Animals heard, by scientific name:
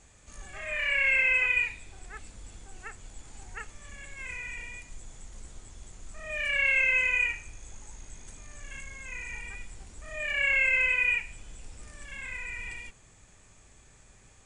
Phyllomedusa sauvagii